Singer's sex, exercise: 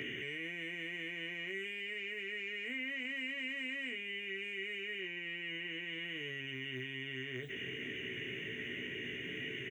male, arpeggios